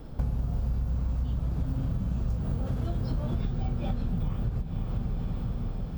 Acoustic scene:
bus